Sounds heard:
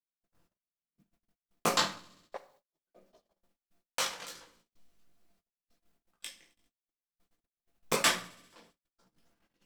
gunshot and gunfire, explosion